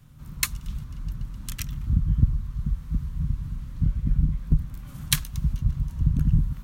Breaking of a branch